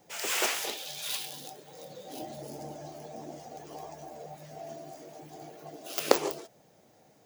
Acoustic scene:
elevator